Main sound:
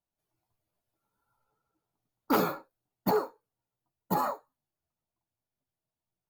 cough